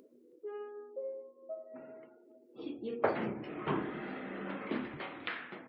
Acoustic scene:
elevator